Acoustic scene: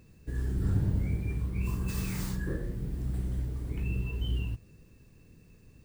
elevator